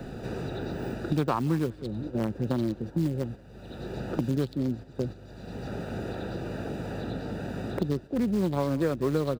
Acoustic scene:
park